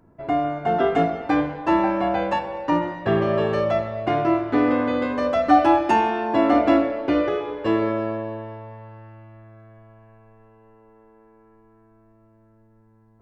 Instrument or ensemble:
solo piano